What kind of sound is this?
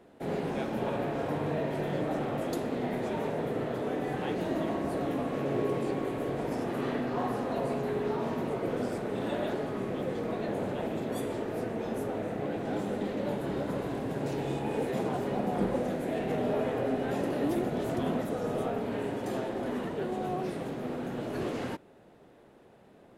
Fashionweek Messe Convention Atmo
a general atmosphere of the Berlin fashion week convention 2019. indoors at an old power station.
convention, fashion, indoors, atmosphere, berlin